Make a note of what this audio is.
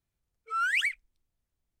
Slide Whistle up 01
Slide Whistle - effect used a lot in classic animation. Pitch goes up. Recorded with Zoom H4
silly, soundeffect, whistle